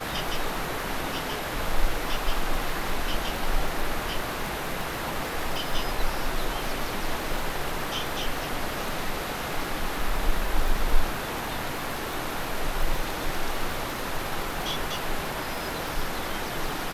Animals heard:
American Pipit, White-crowned Sparrow